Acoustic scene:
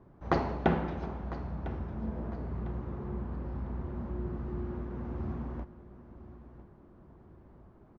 elevator